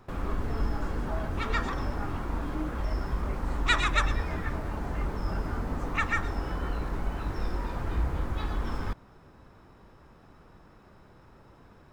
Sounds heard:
gull and seagull, bird, wild animals, animal